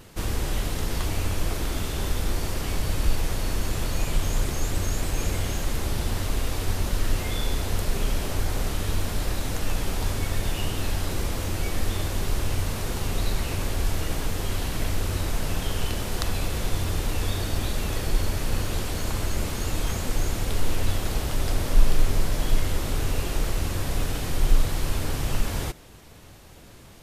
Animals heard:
Black-and-white Warbler, Blue Jay, Red-eyed Vireo, White-throated Sparrow